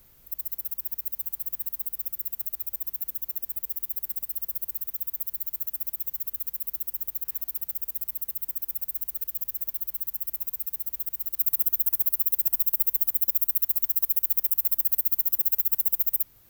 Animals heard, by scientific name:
Anabrus simplex